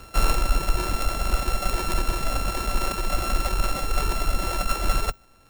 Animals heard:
Canada Goose